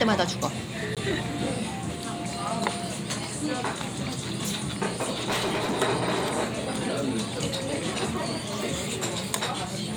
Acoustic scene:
crowded indoor